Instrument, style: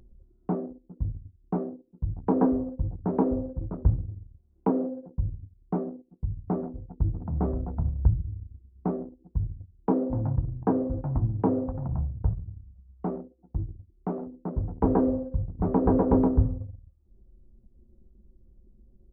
drum kit, funk